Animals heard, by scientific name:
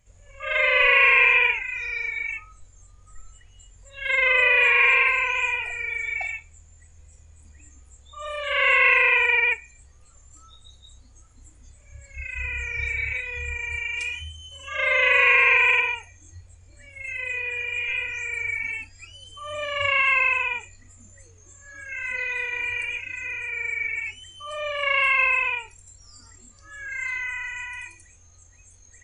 Ameerega picta, Leptodactylus fuscus, Physalaemus albonotatus